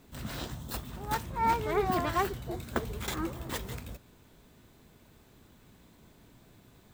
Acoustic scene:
park